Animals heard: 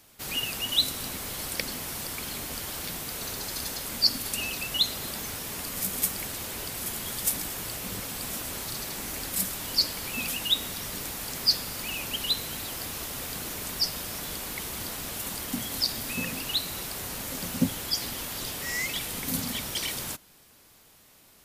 Red-backed Scrub-Robin